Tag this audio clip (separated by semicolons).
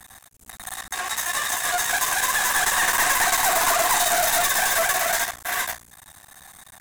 stereo; toy